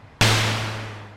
snare long3
I recorded these sounds with my Korg Monotribe. I found it can produce some seriously awesome percussion sounds, most cool of them being kick drums.
monotribe, percussion, analog, sn, snare, drum